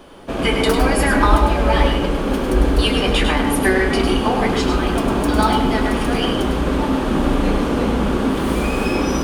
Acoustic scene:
subway